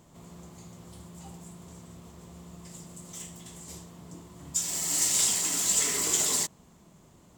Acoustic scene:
restroom